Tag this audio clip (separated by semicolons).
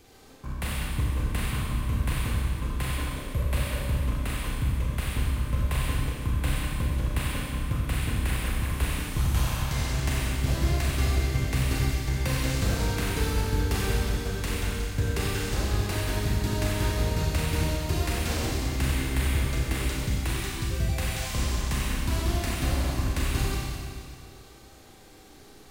snakegame; music; game; computer